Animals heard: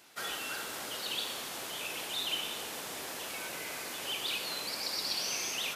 American Crow, Black-throated Blue Warbler, Red-eyed Vireo, Wood Thrush